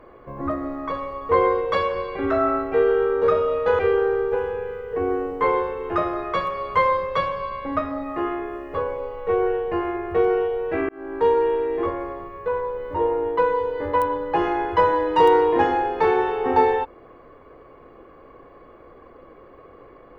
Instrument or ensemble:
solo piano